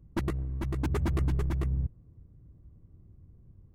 135 Grobler Synth 03
hard club synth
club, fast, free, hard, loop, sound, synth, trance